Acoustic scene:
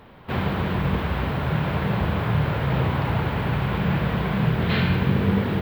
residential area